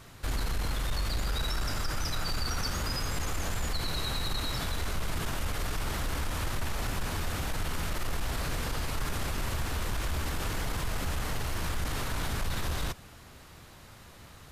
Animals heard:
Ovenbird, Winter Wren